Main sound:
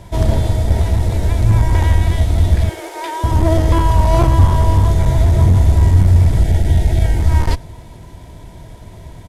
mosquito